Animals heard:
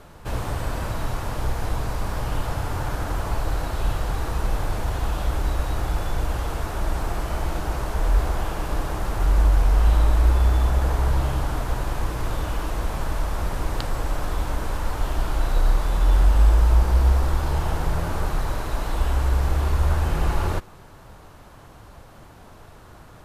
Cedar Waxwing, Red-breasted Nuthatch